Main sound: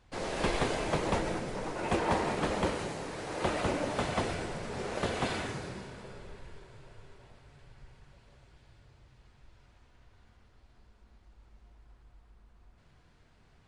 train